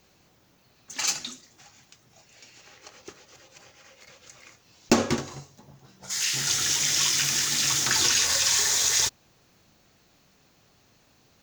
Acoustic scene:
kitchen